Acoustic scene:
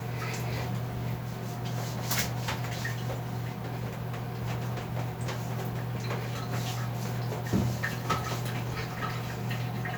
restroom